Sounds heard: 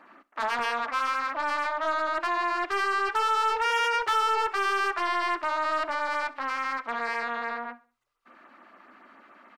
trumpet, brass instrument, musical instrument, music